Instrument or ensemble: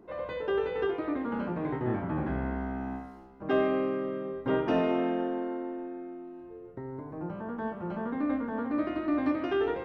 solo piano